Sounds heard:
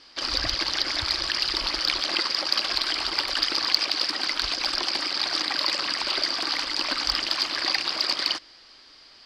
stream, water